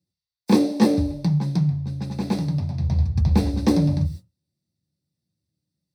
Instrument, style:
drum kit, hiphop